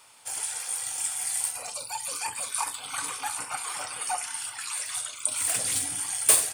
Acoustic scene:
kitchen